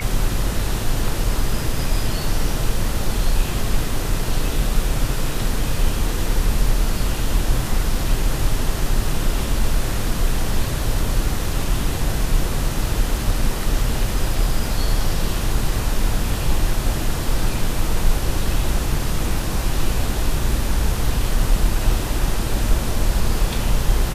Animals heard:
Black-throated Green Warbler, Red-eyed Vireo